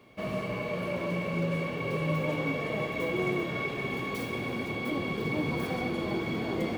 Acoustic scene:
subway station